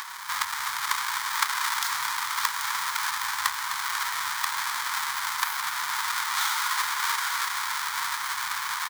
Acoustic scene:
residential area